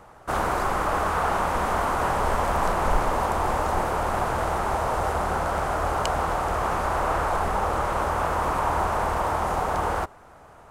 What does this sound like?
wind on Casuarina trees (Sheoak, Ironwood) along a coastal path near Tavira, Portugal. Bird chirps. Recorded with two Shure WL183 capsules into FEL preamp, Edirol R09 recorder. This sample is a tribute to my friend Ramon's father, who loved the noise of wind on trees and, specifically, on Casuarinas
beach, birds, casuarina, field-recording, nature, sheoak, shore, trees, wind